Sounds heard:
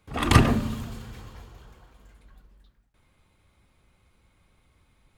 thump and thud